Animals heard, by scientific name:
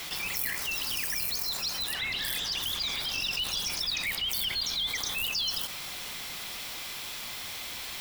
Chorthippus brunneus